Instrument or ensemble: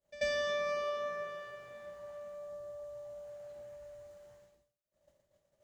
harpsichord